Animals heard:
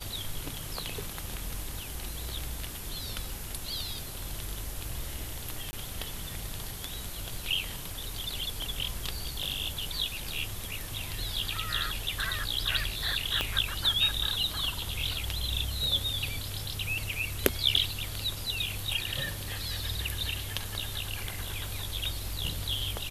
Erckel's Francolin, Eurasian Skylark, Hawaii Amakihi